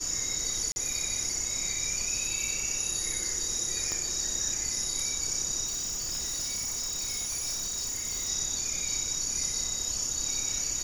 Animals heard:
Buff-throated Woodcreeper, Hauxwell's Thrush, Spot-winged Antshrike, Striped Woodcreeper